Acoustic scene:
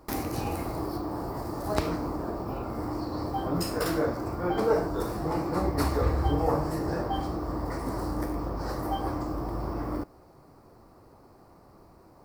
crowded indoor